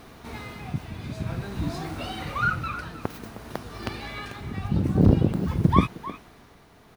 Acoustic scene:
park